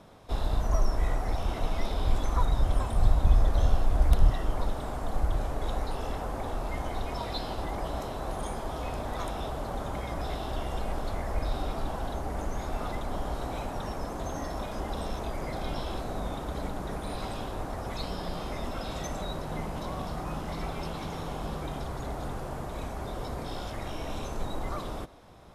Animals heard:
Brown-headed Cowbird, Red-winged Blackbird